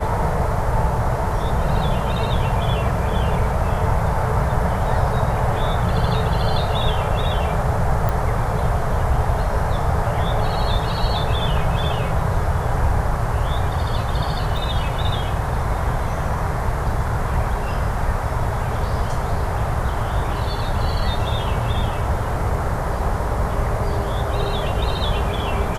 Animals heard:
Veery